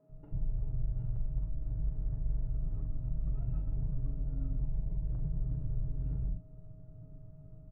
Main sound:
mosquito